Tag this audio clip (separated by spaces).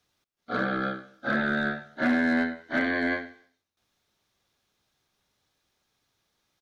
footsteps steps walks